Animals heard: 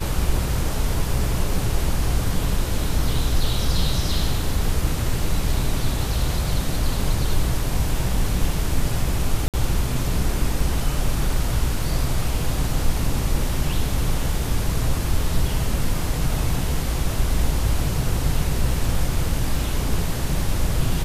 Ovenbird, Red-eyed Vireo